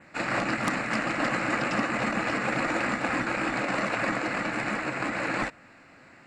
I recorded myself using a hand-grinder to grind come coffee beans, but it works for nearly any sort of grinding sound. Good for videos with machines and such.